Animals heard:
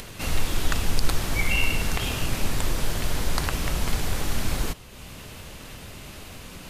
American Robin, Red-eyed Vireo